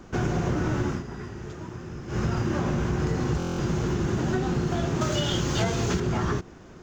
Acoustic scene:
subway